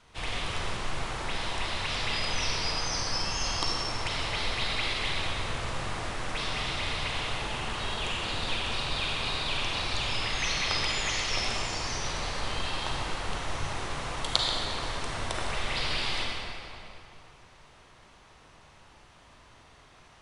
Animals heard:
Blackburnian Warbler, Hermit Thrush, Ovenbird, Wood Thrush